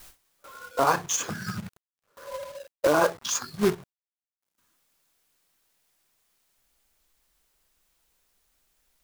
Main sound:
sneeze